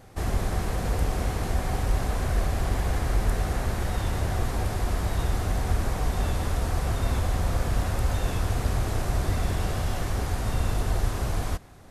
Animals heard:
Blue Jay